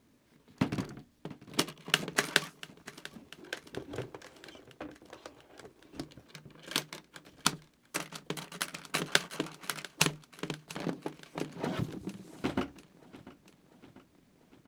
openning breif case 02-01
Opening and closing a brief case, Setting it down, and moving it.
a, case, opening, brief